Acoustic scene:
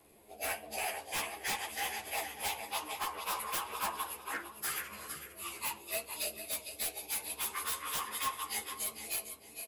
restroom